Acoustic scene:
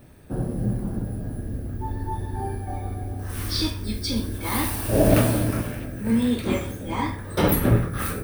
elevator